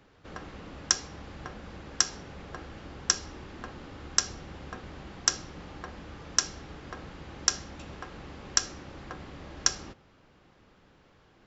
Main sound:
valve